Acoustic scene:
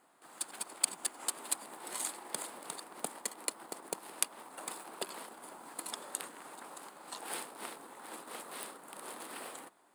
street